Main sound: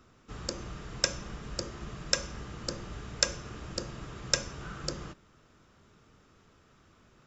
valve